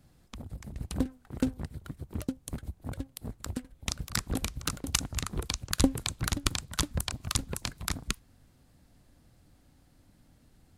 soundscape SGFR maxence et miguel
first soundscape made by pupils from Saint-Guinoux
saint-guinoux, soundscape, cityrings, france